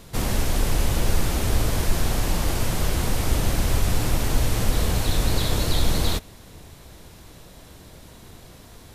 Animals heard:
Ovenbird